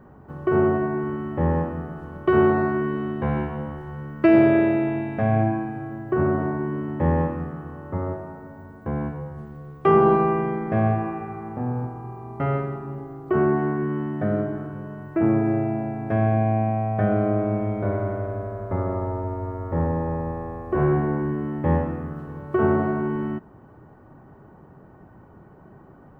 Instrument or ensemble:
solo piano